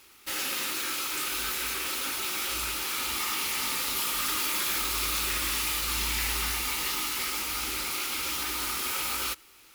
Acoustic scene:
restroom